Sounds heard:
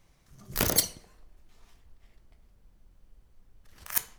tearing